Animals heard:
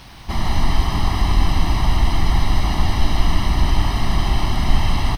Red-breasted Nuthatch